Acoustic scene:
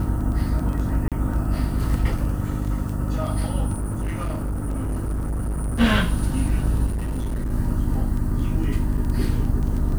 bus